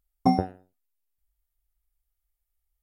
a quick 'you loose' sound with a no-no feel